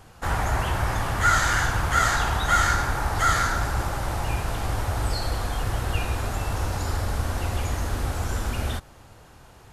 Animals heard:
American Crow, Gray Catbird